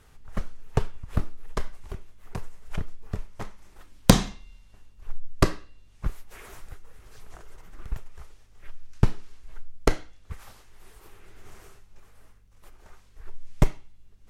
Basket Ball
basket, sport, basketball, ball